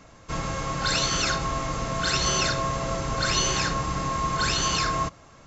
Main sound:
slide rail